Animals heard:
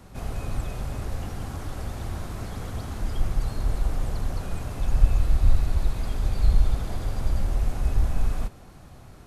Tufted Titmouse